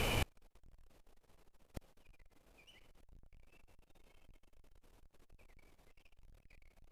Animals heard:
American Robin, Wood Thrush